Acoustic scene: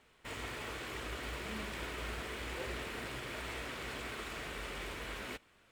park